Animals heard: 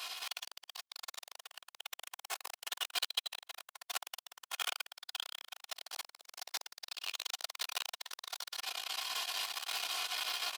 American Crow, Chestnut-sided Warbler, Ovenbird, Red-eyed Vireo